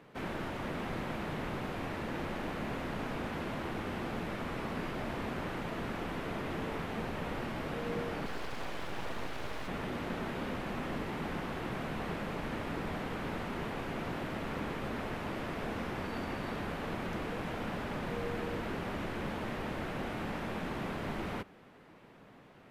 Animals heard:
Black-throated Green Warbler